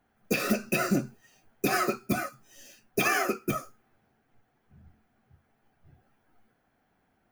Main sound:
cough